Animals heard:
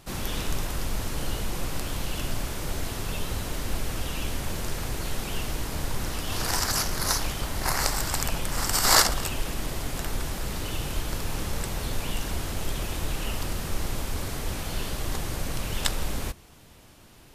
Red-eyed Vireo